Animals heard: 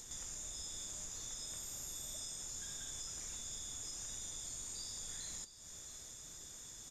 Tawny-bellied Screech-Owl